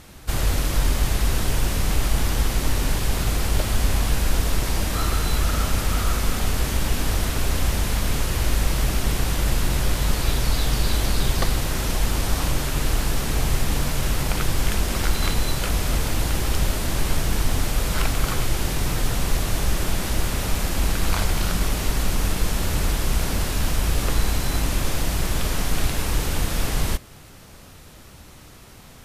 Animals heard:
American Crow, Black-throated Green Warbler, Ovenbird